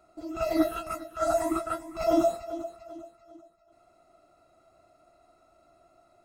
THE REAL VIRUS 11 - VOCOLOOPY - E5
A rhythmic loop with vocal synth artifacts. All done on my Virus TI. Sequencing done within Cubase 5, audio editing within Wavelab 6.
multisample, loop, vocoded, vocal